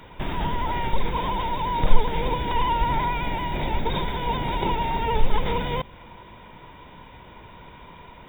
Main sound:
mosquito